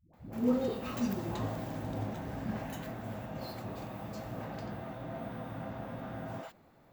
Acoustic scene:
elevator